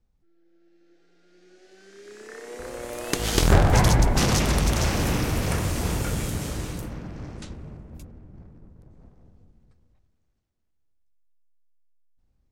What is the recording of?
Explosion of a Power Central